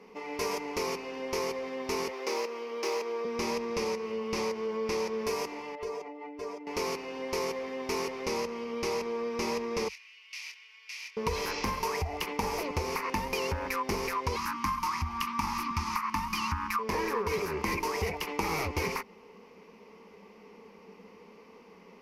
Goofy Type Beat
Just a goofy little song